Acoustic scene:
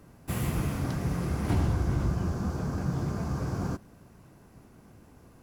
subway